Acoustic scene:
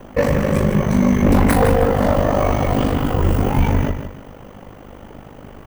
park